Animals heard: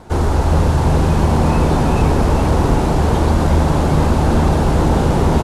Canada Goose, Tufted Titmouse